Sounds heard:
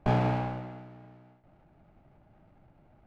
piano, keyboard (musical), musical instrument, music